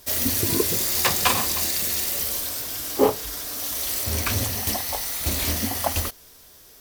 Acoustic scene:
kitchen